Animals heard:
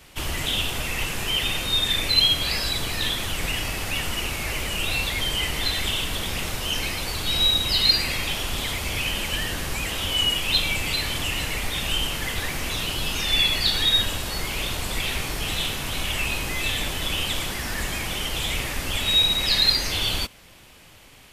American Robin, Hermit Thrush, Hermit Warbler